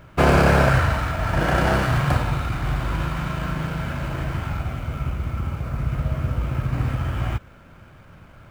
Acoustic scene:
residential area